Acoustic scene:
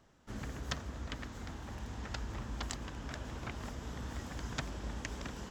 street